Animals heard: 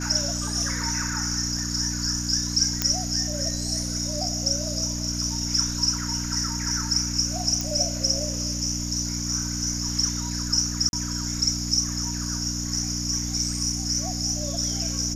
Black-tailed Trogon, Cobalt-winged Parakeet, Collared Trogon, Forest Elaenia, Plumbeous Pigeon, Pygmy Antwren, Russet-backed Oropendola, Thrush-like Wren, Undulated Tinamou, Wing-barred Piprites, unidentified bird